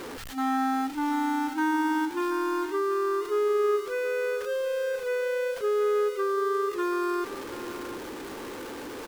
Clarinet - C natural minor
Part of the Good-sounds dataset of monophonic instrumental sounds.
instrument::clarinet
note::C
good-sounds-id::7619
mode::natural minor
clarinet, good-sounds, minor